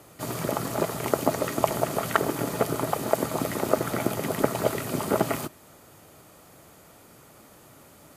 Pot of Water Boiling
the sound of noodles boiling in a pot
boiling, cooking, pot